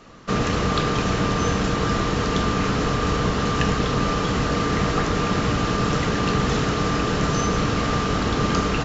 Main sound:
pump